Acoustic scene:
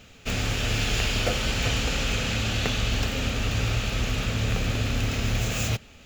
street